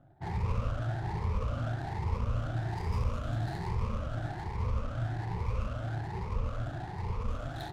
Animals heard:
Chestnut-sided Warbler, Great Crested Flycatcher, Ovenbird